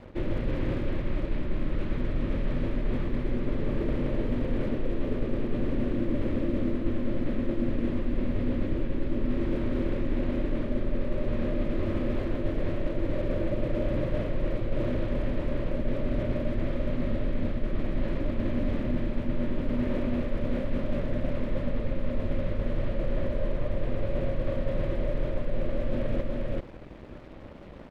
LAYERS 006 - Chrunched Church Organ Drone Pad - B0
LAYERS 006 - Chrunched Church Organ Drone Pad is an extensive multisample package containing 97 samples covering C0 till C8. The key name is included in the sample name. The sound of Chrunched Church Organ Drone Pad is mainly already in the name: an ambient organ drone sound with some interesting movement and harmonies that can be played as a PAD sound in your favourite sampler. It was created using NI Kontakt 3 as well as some soft synths (Karma Synth) within Cubase and a lot of convolution (Voxengo's Pristine Space is my favourite) and other reverbs as well as NI Spectral Delay.
organ, multisample, artificial, drone, pad, soundscape